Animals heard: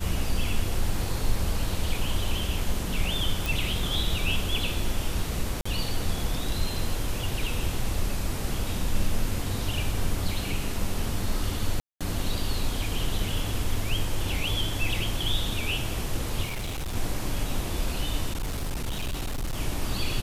Eastern Wood pewee, Red-eyed Vireo, Scarlet Tanager